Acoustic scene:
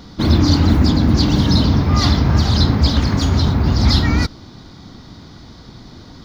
park